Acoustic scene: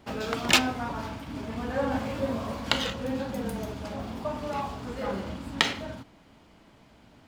crowded indoor